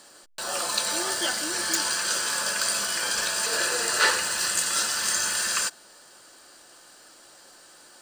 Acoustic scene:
restaurant